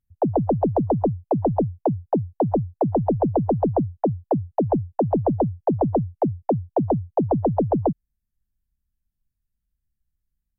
Relatively high-pitched kick drums in a dense pattern.